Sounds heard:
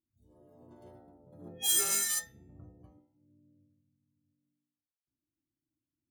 screech